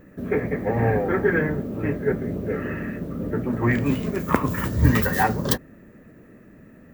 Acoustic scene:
car